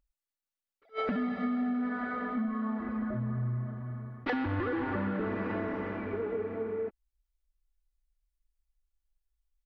Abstract Guitar
An emulation of an electric guitar synthesized in u-he's modular synthesizer Zebra, recorded live to disk and edited in BIAS Peak.
electric, rock, Zebra, metal, blues, guitar, synthesized, psychedelic